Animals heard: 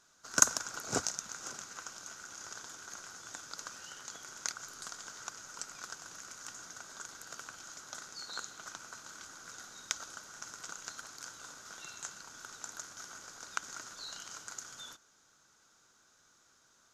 Apapane, Iiwi